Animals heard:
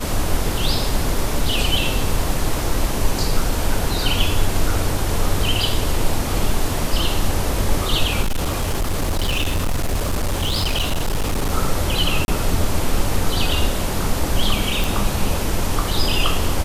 Red-eyed Vireo